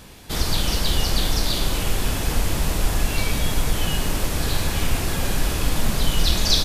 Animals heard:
Blue Jay, Ovenbird, Red-eyed Vireo, Wood Thrush